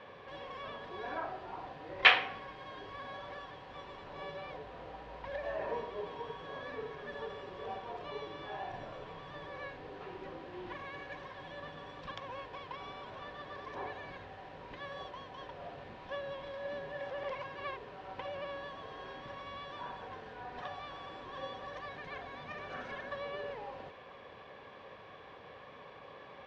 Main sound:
mosquito